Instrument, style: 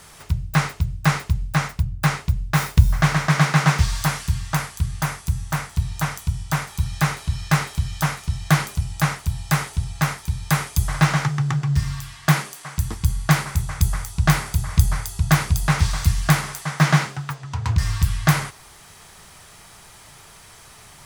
drum kit, rock